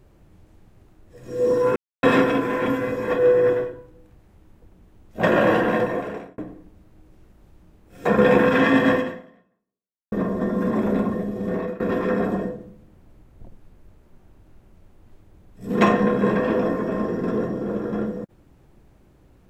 Moving Chair
Zoom H6 Recorder using the XY Stereo microphone. The sound is of a chair being dragged, pulled, across a concrete floor.